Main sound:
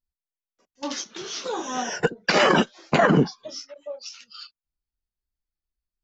cough